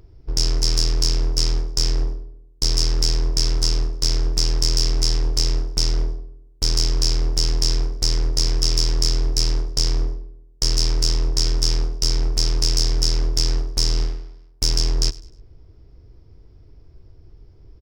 Some recordings using my modular synth (with Mungo W0 in the core)
Synth, Modular, Mungo, Analog, W0